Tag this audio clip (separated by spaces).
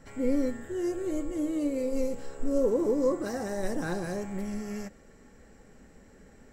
iit-madras carnatic-varnam-dataset varnam music carnatic compmusic